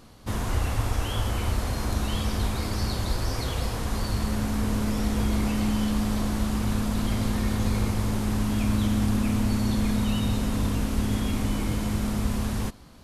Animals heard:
Black-capped Chickadee, Common Yellowthroat, Gray Catbird